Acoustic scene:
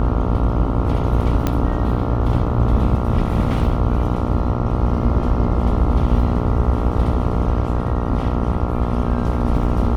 bus